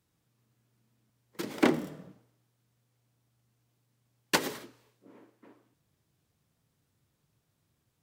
Milk jug, pick up, put down, screw cap, unscrew cap
Picking up and putting down a gallon of milk, then screwing and unscrewing the top
down, top